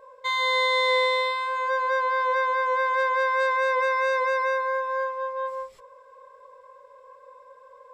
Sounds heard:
wind instrument and woodwind instrument, musical instrument, music